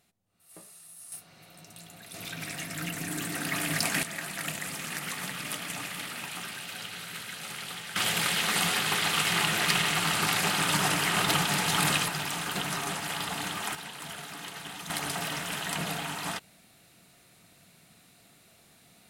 Filling and Emptying Kitchen Sink (metal)
Recorded using Zoom H4N Stereo internal mics with 115hz cut. Tap was turned on and of and then the plug removed from the sink which was a metal kitchen model.
Normalized to 0db